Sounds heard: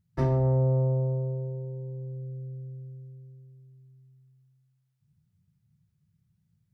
bowed string instrument, musical instrument, music